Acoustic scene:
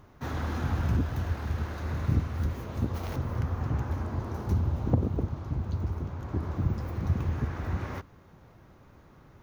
street